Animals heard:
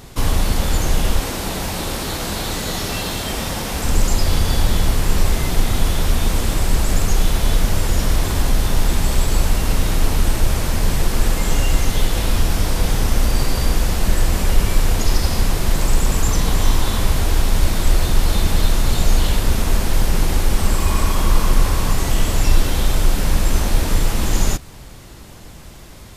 Black-capped Chickadee, Black-throated Green Warbler, Hermit Thrush, Ovenbird